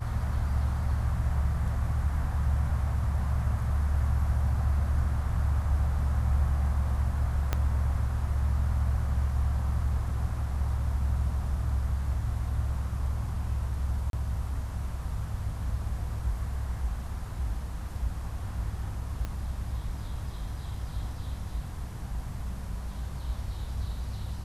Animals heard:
Ovenbird